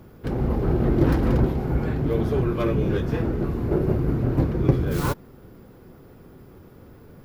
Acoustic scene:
subway